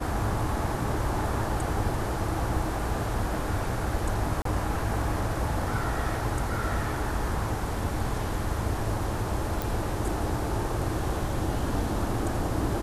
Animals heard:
American Crow